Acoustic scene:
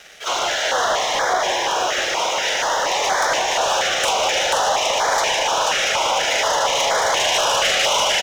residential area